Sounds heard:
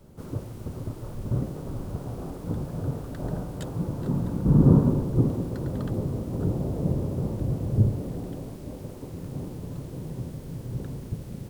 thunder, thunderstorm